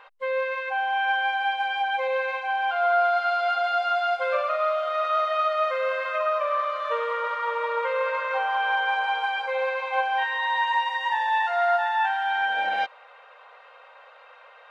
Hope of Rebels
Woodwind, Strings, Ambient-Strings